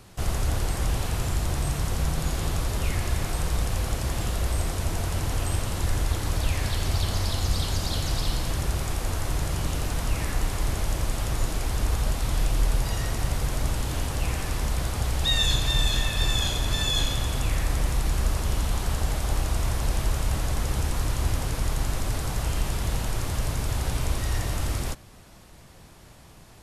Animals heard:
Blue Jay, Ovenbird, unidentified bird